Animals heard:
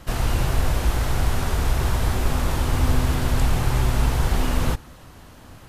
Tufted Titmouse